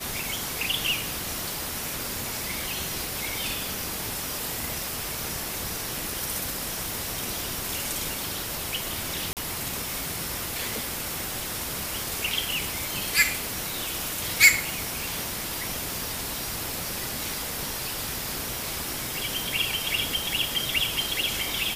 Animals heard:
Common Bulbul, White-bellied Go-away-bird